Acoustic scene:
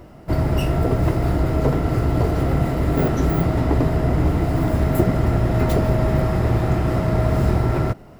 subway